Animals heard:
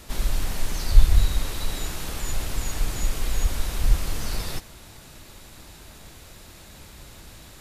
Golden-crowned Kinglet, Mountain Chickadee, Yellow-rumped Warbler